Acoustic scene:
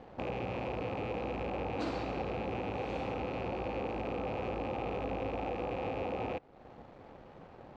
subway station